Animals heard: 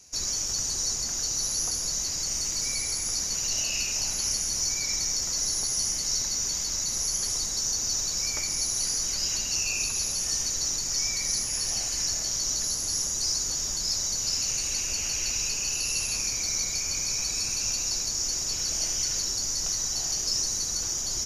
Black-faced Antthrush, Black-spotted Bare-eye, Buff-breasted Wren, Spot-winged Antshrike, Striped Woodcreeper